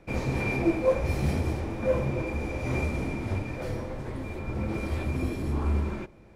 London Underground Train, Interior, A
Raw audio of the interior of a London Underground Tube Train travelling between stations.
An example of how you might credit is by putting this in the description/credits:
The sound was recorded using a "H1 Zoom recorder" on 9th September 2017.
london, underground, inside, tube, travel, train, travelling, interior